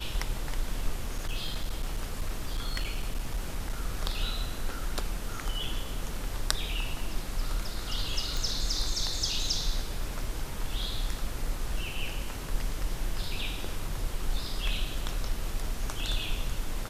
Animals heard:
American Crow, Ovenbird, Red-eyed Vireo